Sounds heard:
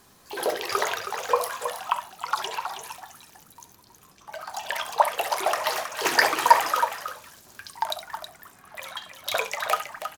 drip, trickle and dribble, bathtub (filling or washing), breathing, splash and splatter, respiratory sounds, liquid, pour, domestic sounds and home sounds